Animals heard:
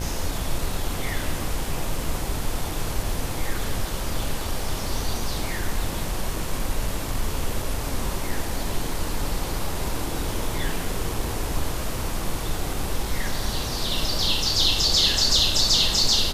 Black-throated Blue Warbler, Chestnut-sided Warbler, Ovenbird, Veery